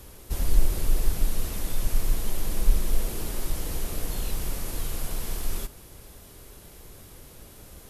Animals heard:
Eurasian Skylark